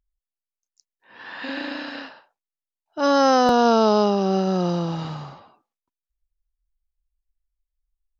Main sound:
sigh